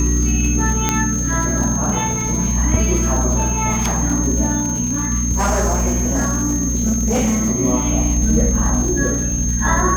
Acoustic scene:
crowded indoor